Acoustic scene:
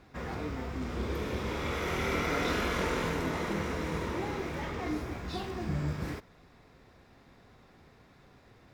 residential area